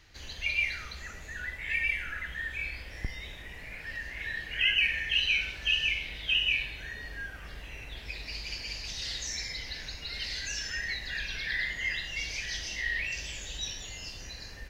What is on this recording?
Dawn Chorus 4am Sat 13th June 1998
Dawn Chorus recorded at 4am on Saturday 13th June 1998
nature, ambience, birdsong, dawn-chorus